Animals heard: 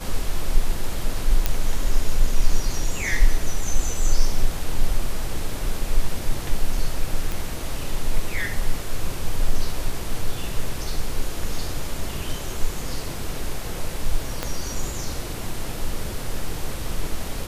American Redstart, Least Flycatcher, Veery